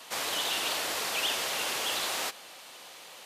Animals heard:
Red-eyed Vireo